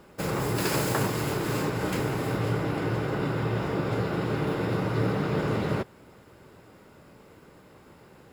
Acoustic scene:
elevator